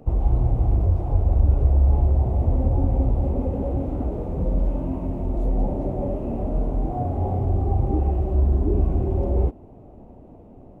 distant music festival
a very distant recording, about 350 meter from the source, of a music festival in Amsterdam. The festival, Appelsap, was held on August 10th 2013 in the Oosterpark (municipal park) with 10,000 visitors in attendance. recording made from the roof of a 4 floor building.
EM172-> Battery Box-> TC SK48.